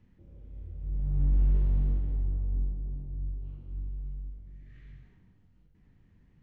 Hell's Foundation D
What would Hell's foundation sound like ?
large, movement, foundation, hell